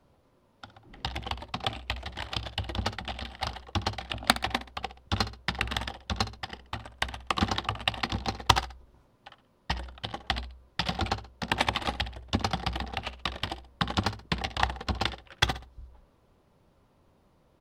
This is the sound of someone typing on the keypad of a computer.
keypad, typing